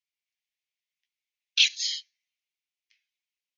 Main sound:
sneeze